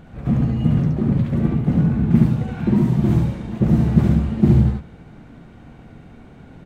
4th of July parade. Arlington Texas 2006. Sam Houston High School passes. First the cheerleaders pass, then the marching band playing "Stars and Stripes Forever" - John Philip Sousa. Mono recording. Used ECM-99, but had bad cord, so only one channel recorded to SonyMD